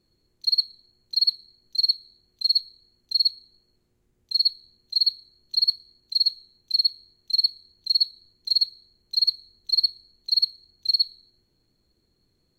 AE0096 Solitary cricket in stairwell
Recording of a single cricket which found its way into the bottom of a stairwell. The surrounding walls are cemented giving a prominent reverb. The recorder (Zoom H2) was placed about six inches away from the cricket.
insect, chirp, cheep, nature, chirping, bug, chirrup, bugs, insects